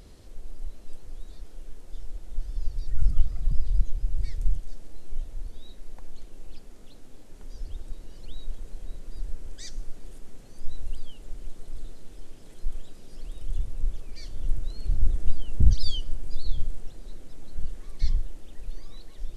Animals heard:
Hawaii Amakihi, House Finch, Wild Turkey